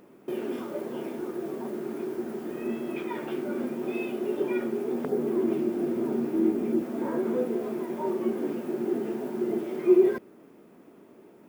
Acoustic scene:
park